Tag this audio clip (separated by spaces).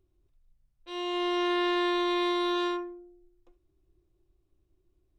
good-sounds neumann-U87 violin